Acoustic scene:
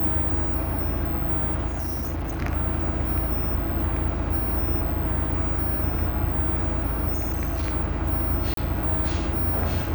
bus